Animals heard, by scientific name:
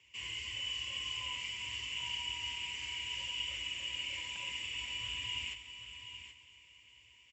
Boana lundii